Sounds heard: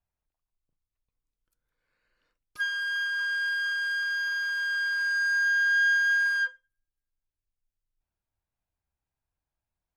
wind instrument and woodwind instrument, musical instrument, music